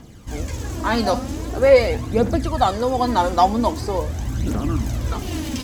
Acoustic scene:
crowded indoor